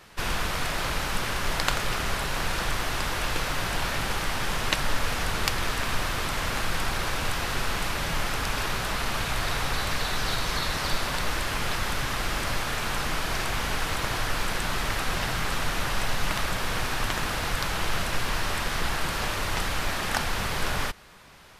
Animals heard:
Ovenbird